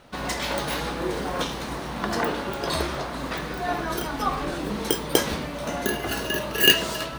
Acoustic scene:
restaurant